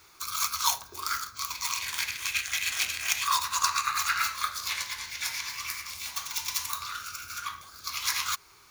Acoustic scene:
restroom